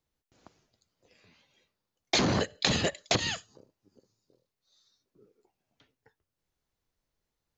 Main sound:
cough